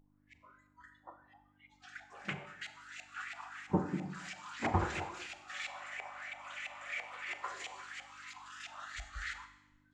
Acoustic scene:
kitchen